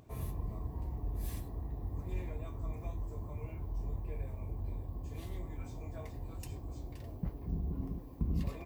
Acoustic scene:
car